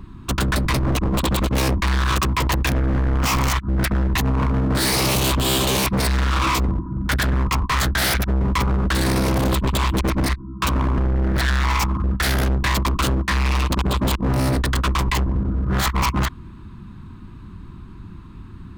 Another recording transformed in Audacity and played around with in Harmor. Sounds like a wild alien animal or a monster.